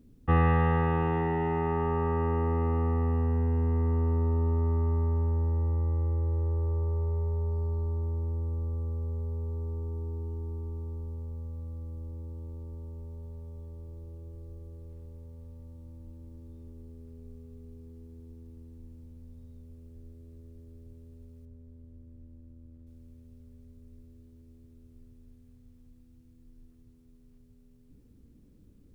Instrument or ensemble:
grand piano